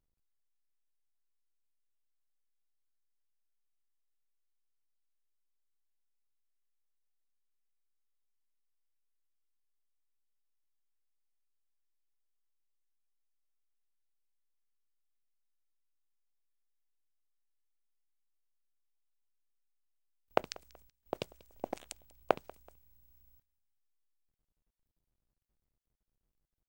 Walking foley performance 4
Extended foley performance, starts at for the movie "Dead Season."
dead-season, floor, foley, shoe, step, walk